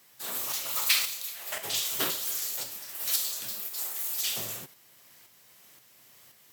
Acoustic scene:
restroom